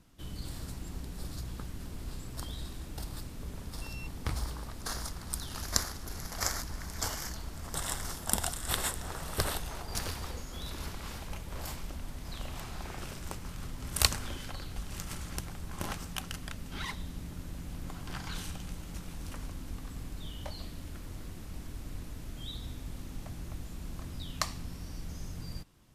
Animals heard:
Black-throated Green Warbler, Blue-headed Vireo